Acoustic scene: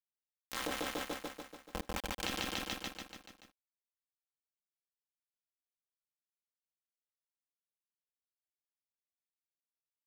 kitchen